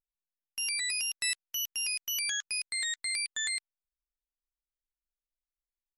A simple computer music, high beeps.